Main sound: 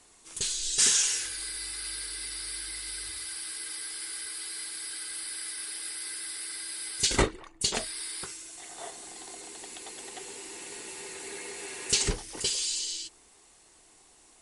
vacuum cleaner